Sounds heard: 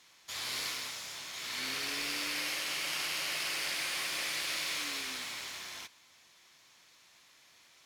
tools